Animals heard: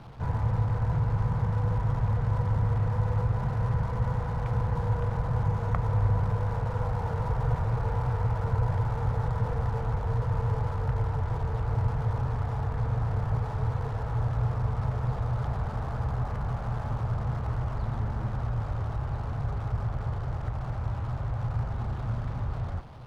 American Goldfinch, Blue-winged Warbler